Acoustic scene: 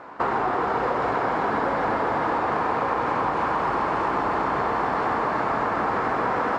street